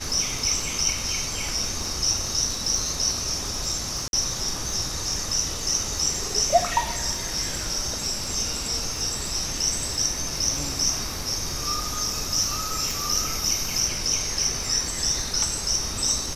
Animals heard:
Blue-gray Saltator, Russet-backed Oropendola, Undulated Tinamou, White-winged Becard, unidentified bird